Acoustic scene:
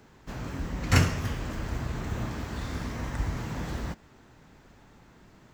residential area